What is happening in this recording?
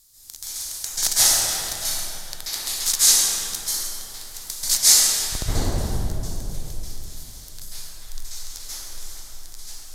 the crackling of an old scratched record
record, scratch